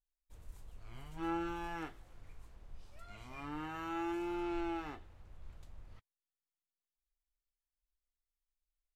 OWI Cow Moo
To get the sound of the cow mooing was really hard, but with a lot of patience and recording for quite a while, we finally got it.
bull, moo, cow, cattle, farm, cows, milk-cows, OWI, mooing, herd